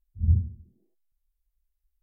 Blip pop button with mid freq